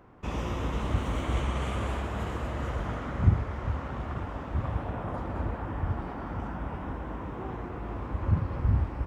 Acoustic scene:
residential area